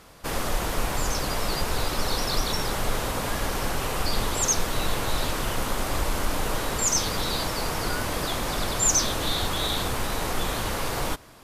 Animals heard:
Dusky Flycatcher, MacGillivray's Warbler, Mountain Chickadee, Mountain Quail